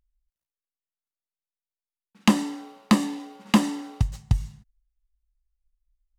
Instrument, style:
drum kit, funk